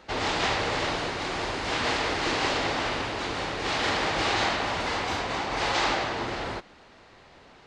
The subway as a train passes under as heard from the grate on the street on 5th Aveneue in New York City recorded with DS-40 and edited in Wavosaur.